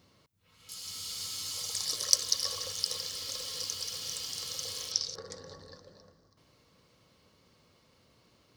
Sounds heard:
water tap and faucet, liquid, domestic sounds and home sounds